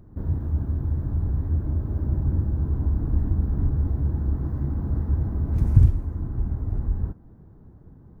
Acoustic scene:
car